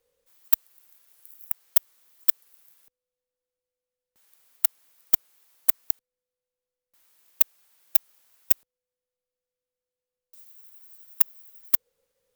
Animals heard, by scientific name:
Tylopsis lilifolia